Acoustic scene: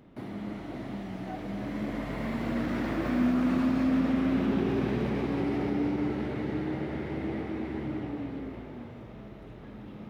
street